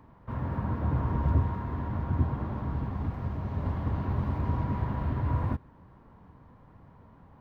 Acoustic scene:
car